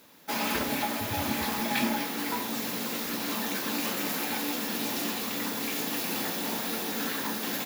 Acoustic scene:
restroom